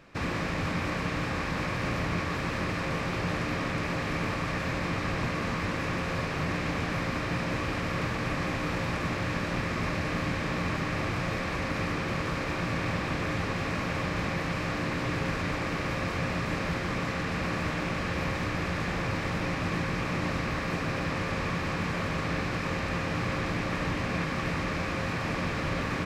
metro subway hallway corner noise heavy ventilation rumble
corner, metro, rumble